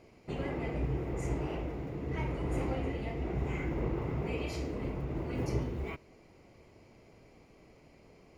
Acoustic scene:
subway